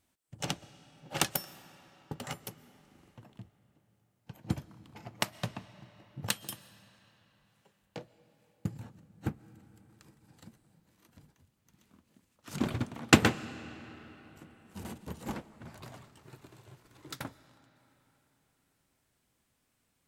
Recoreded with Zoom H6 XY Mic. Edited in Pro Tools.
Opening a toolbox with a crowbar.